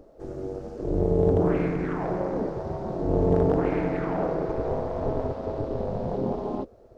Retro SciFi - Sequenced Sine FM
Doepfer A-100 modular system recorded with a Zoom H-5.
Cut and transcoded with Audacity.
More stuff in a similar vein:
analog, analogue, Eurorack, FX, modular, noise, noises, noisy, random, retro, sci-fi, SciFi, short, spring-reverb, synth, synthesizer